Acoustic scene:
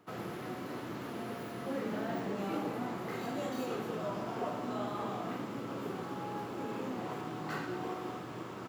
crowded indoor